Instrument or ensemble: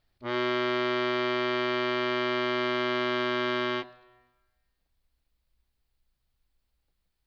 accordion